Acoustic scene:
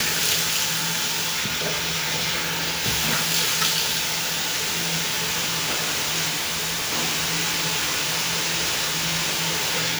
restroom